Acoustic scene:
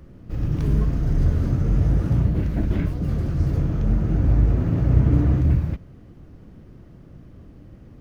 bus